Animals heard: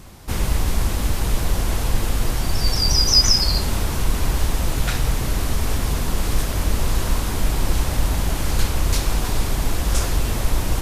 Yellow-rumped Warbler